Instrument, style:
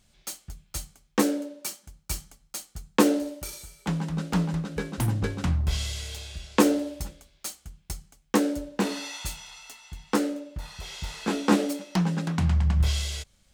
drum kit, hiphop